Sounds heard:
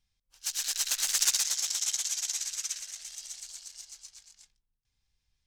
rattle (instrument), percussion, musical instrument, music